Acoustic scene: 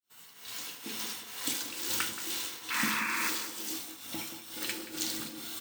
restroom